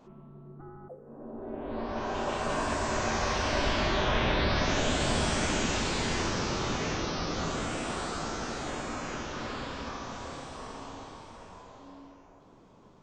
Horror sounds 2
This sound is a second set of darker atonal horror pads / stabs.